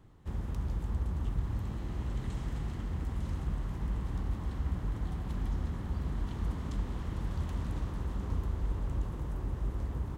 Semi-quiet street in city, cars passing by, Light rain and raindrops from trees, Distant traffic noise
Ambience of a quiet street in Hamburg with light rain, cars passing by frequently, sound of light rain and raindrops from trees, traffic noise in the distance is very audible.
Recorded with a ~30cm AB pair of Neumann KM183 Microphones on a Zoom H4.
atmo, cars, semiquiet, raindrops, hamburg, street, traffic, atmosphere, passing, city